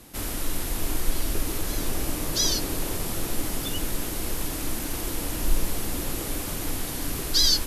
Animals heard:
Hawaii Amakihi